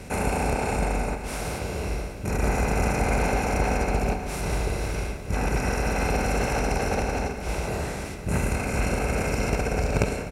Creatue Pant (Slow)
The slow, steady pant of a monster patiently stalking its prey.
beast, beasts, creature, creatures, growl, growls, horror, monster, pant, scary